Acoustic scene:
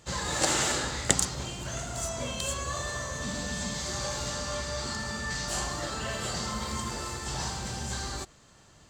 restaurant